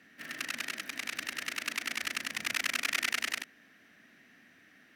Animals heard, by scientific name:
Conocephalus fuscus